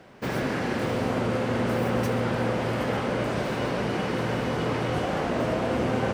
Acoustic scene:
subway station